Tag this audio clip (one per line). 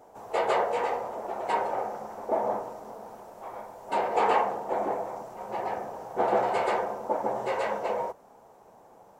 bridge
cable
contact
contact-mic
DYN-E-SET
Golden-Gate-Bridge
metal
steel-plate
wikiGong